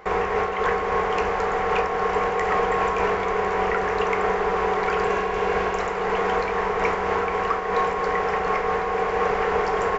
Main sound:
pump